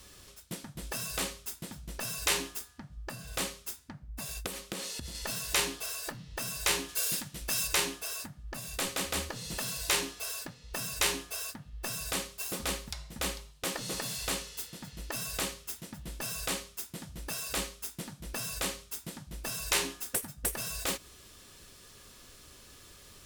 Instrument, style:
drum kit, jazz